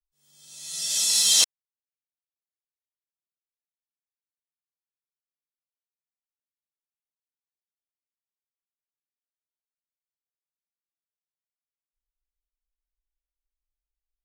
Reverse Cymbals
Digital Zero